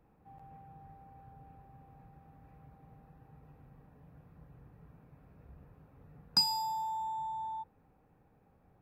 Bells Pitch Sampler
A series of single notes played and allowed to fully ring out on a set of orchestra bells.